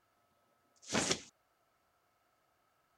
An umbrella opening fiercly.